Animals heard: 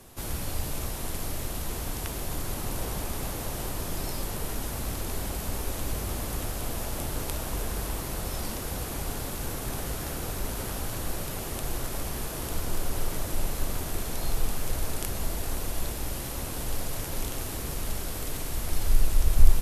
Hawaii Amakihi